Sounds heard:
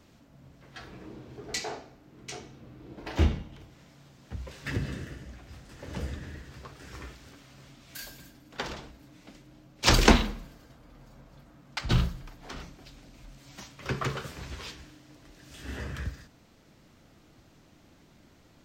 wardrobe drawer open close, window open close